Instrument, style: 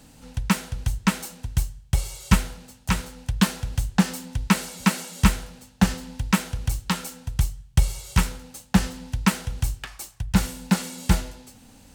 drum kit, neworleans